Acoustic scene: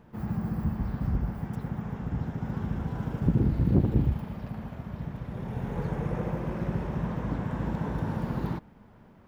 street